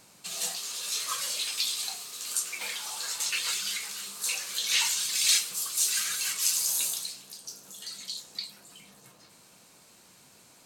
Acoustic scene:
restroom